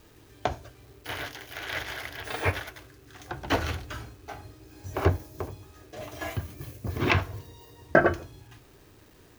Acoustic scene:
kitchen